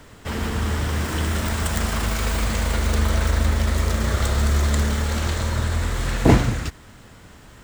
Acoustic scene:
residential area